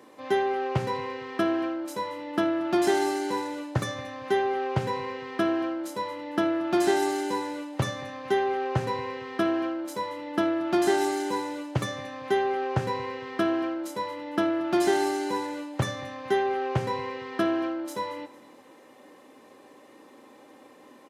Calm cinematic background. Made on Garage Band.